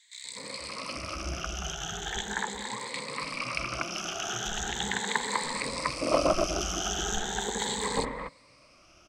Brake Gravel Med Speed OS
Mountain Bike Braking on Gravel